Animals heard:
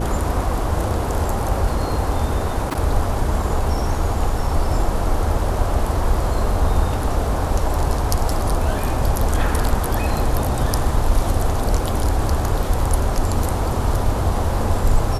Black-capped Chickadee, Brown Creeper, Yellow-bellied Sapsucker